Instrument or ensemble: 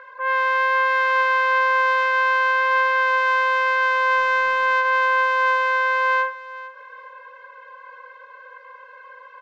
trumpet in c